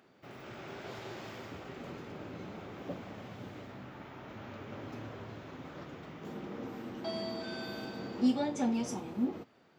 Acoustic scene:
bus